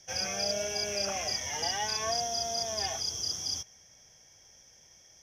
Quite scary if you are in a wild area in the middle of the night, and you don't know WHAT makes these noises. Wild pigs rooting around and squealing, while male Red-deers roar and crickets sing. Mic was a Sennheiser ME62 on a K6 system.
night, wild-boar, rut, field-recording, growl, nature, red-deer, scary, squeal, south-spain, ambiance, scrub, donana